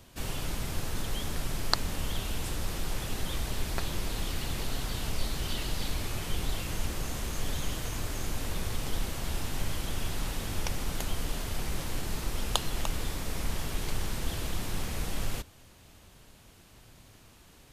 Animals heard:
Black-and-white Warbler, Ovenbird, Red-eyed Vireo